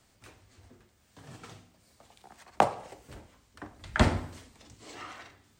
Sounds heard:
cutlery dishes